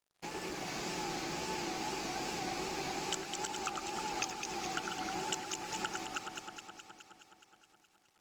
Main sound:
valve